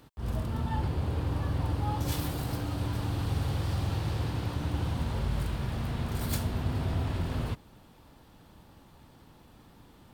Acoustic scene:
bus